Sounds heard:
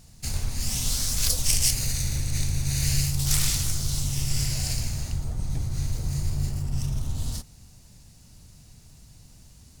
dog, domestic animals and pets, animal